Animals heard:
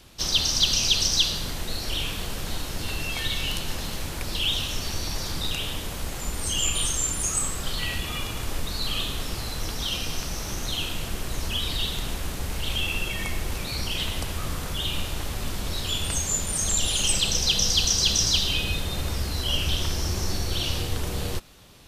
American Crow, Black-throated Blue Warbler, Blackburnian Warbler, Chestnut-sided Warbler, Ovenbird, Red-eyed Vireo, Wood Thrush